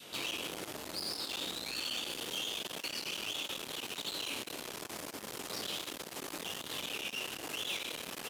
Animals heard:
Eastern Wood pewee, Red-eyed Vireo, Scarlet Tanager